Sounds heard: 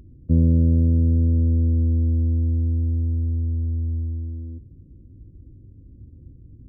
bass guitar, guitar, plucked string instrument, musical instrument, music